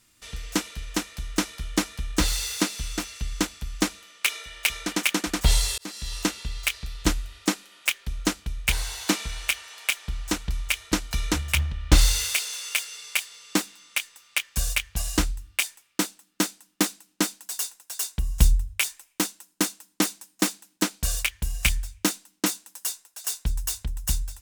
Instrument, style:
drum kit, soul